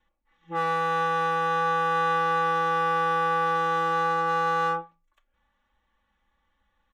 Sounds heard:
wind instrument and woodwind instrument, musical instrument, music